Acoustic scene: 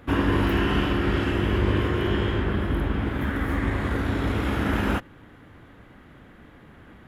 street